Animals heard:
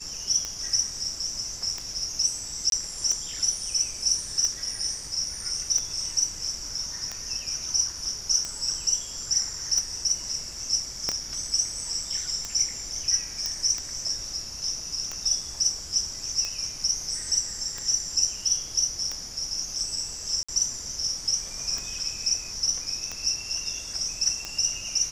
Buff-throated Saltator, Cinnamon-throated Woodcreeper, Thrush-like Wren, Yellow-rumped Cacique